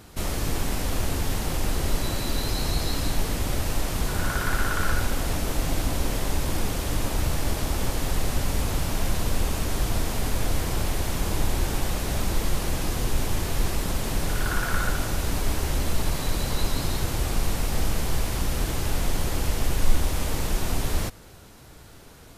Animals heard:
Downy Woodpecker, Yellow-rumped Warbler